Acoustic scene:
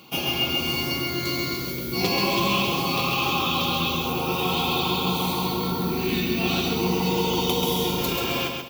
car